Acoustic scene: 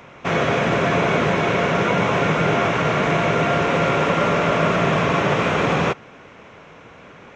subway